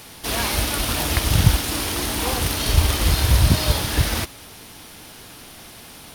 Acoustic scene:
park